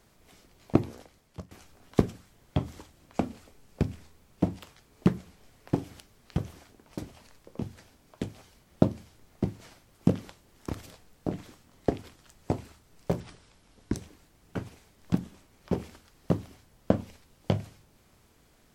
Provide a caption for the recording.
concrete 14a lightshoes walk
Walking on concrete: light shoes. Recorded with a ZOOM H2 in a basement of a house, normalized with Audacity.